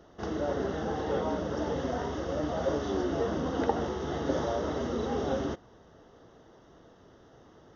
5 Theyam courtyard calm
Background sounds of villagers taking turns to meet the spirits